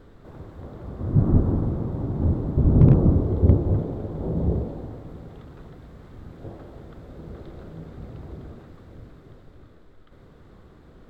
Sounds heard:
thunder, thunderstorm